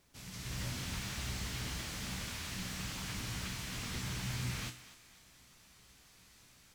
About five and a half minutes of mixed rain and thunder.
Some guy yells in the distance at the beginning, mostly clean.
field-recording, rain, thunder